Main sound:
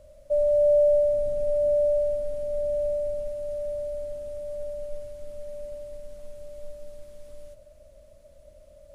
bell